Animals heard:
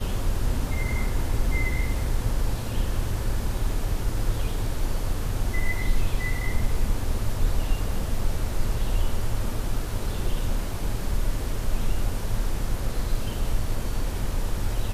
Black-throated Green Warbler, Blue Jay, Red-eyed Vireo